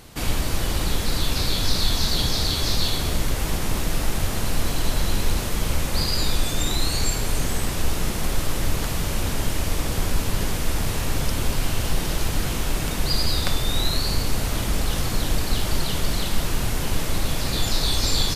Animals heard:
Blackburnian Warbler, Dark-eyed Junco, Eastern Wood pewee, Ovenbird